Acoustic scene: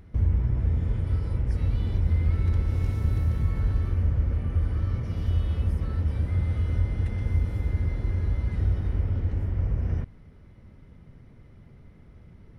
car